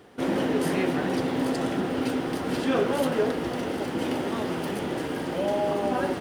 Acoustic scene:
street